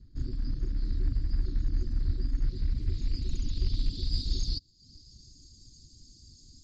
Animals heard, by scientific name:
Boana faber, Leptodactylus notoaktites